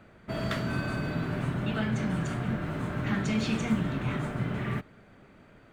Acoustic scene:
bus